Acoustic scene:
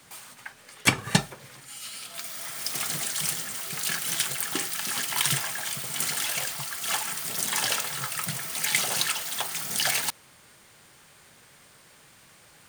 kitchen